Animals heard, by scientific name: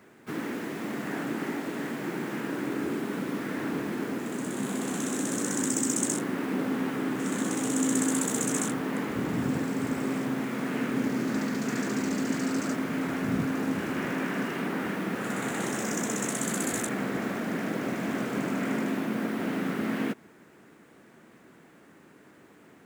Chorthippus biguttulus